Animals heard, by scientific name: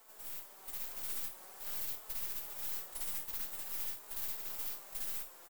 Pholidoptera griseoaptera